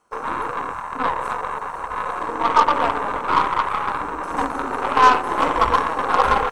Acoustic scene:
subway station